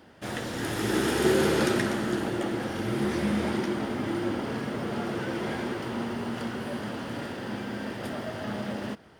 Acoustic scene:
street